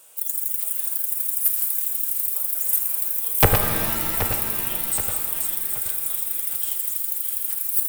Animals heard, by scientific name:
Polysarcus denticauda